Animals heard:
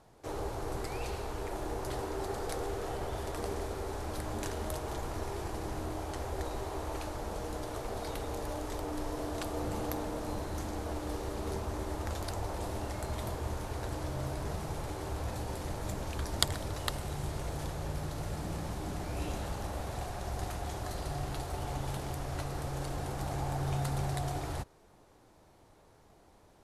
Great Crested Flycatcher